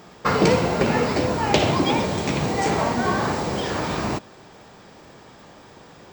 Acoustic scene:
park